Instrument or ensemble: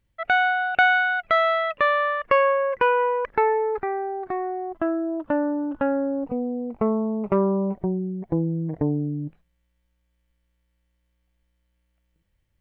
electric guitar